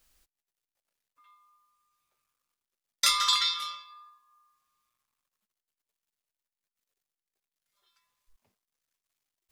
Metal stick drops on steel wheel
Metal stick drops on a steel wheel
wheel, impact, drops, hit, metal, metallic, strike, drop